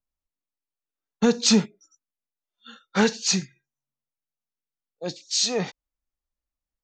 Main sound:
sneeze